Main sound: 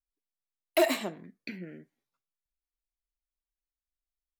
throat clearing